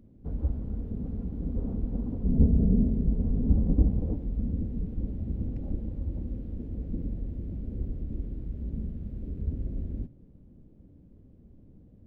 4-Channel surround (IRT-cross/25cm) record of a lightning and rolling thunder with (nearly) no rain.
The spatial impression is best if headphones are used.
CH1 = FL
CH2 = FR
CH3 = RL
CH4 = RR
Another very popular thunder clap maybe also interesting:
The Download-file is a PolyWAV.
If you need to split the file (e.g. to make a stereo file), you can use the easy to use
from Sound Devices for example.
360-degree, 4-Channel, ATMO, Field-recording, High-Quality, HQ, IRT-cross, Nature, Rode-NT1-A, Surround, THUNDER, Thunder-without-Rain